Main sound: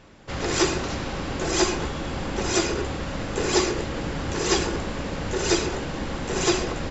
slide rail